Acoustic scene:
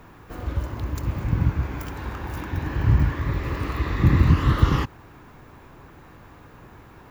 street